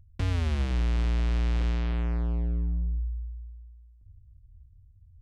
Jungle Bass Hit B0
Jungle Bass [Instrument]